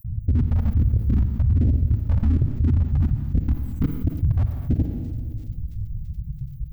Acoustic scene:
car